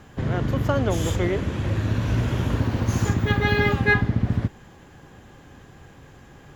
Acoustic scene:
street